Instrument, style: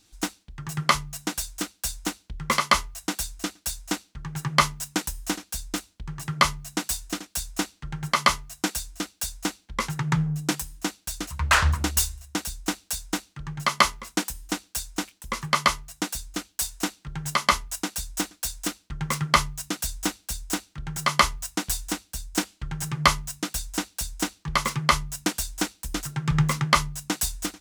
drum kit, latin